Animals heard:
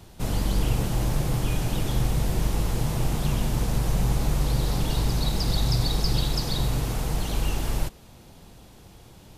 Ovenbird, Red-eyed Vireo